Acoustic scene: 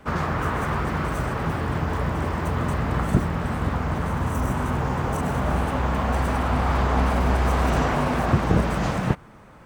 street